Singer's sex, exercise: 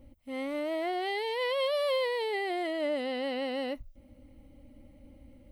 female, scales